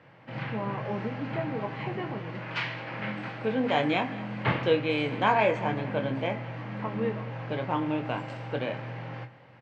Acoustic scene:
cafe